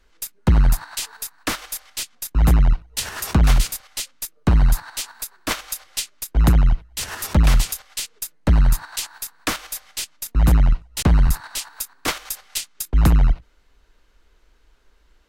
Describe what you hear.
120 BPM Highly Processed Drum Beats